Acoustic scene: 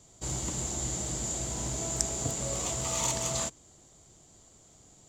cafe